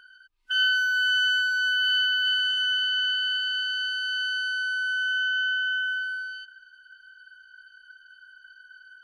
Part of the Good-sounds dataset of monophonic instrumental sounds.
instrument::clarinet
note::Fsharp
octave::6
midi note::78
good-sounds-id::765
Intentionally played as an example of bad-dynamics-decrescendo